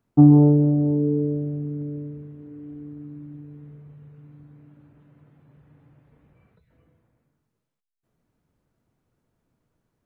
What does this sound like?
single string plucked medium-loud with finger, allowed to decay. this is string 9 of 23, pitch D3 (147 Hz).